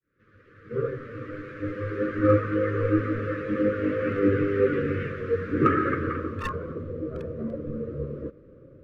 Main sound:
cough